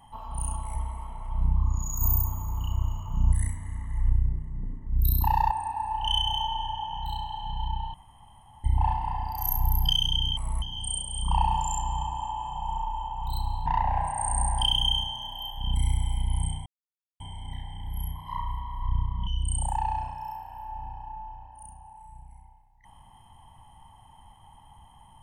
Ambience Dark Drone
an intriguing soundscape out of my synth experiments maybe useful for cinematic purpose.
Movie, Ambient, suspense, background, Atmosphere, moog, Monster, Scary, abstract, Ambiance, Alien, Creepy, Crime, synth, Cinematic, thrill, score, Drone, Film, dark